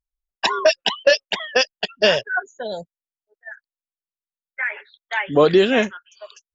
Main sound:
cough